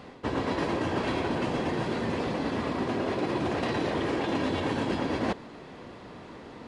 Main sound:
bird chirp